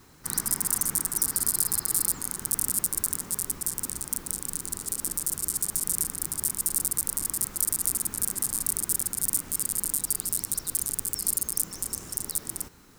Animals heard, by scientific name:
Stenobothrus lineatus